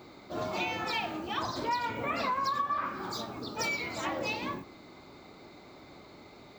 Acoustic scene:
residential area